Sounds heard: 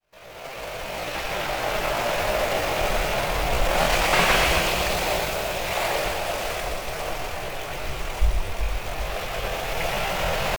waves and surf, ocean, water